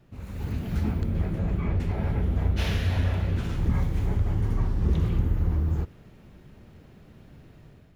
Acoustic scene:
bus